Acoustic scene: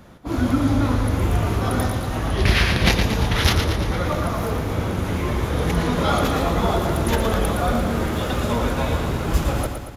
restaurant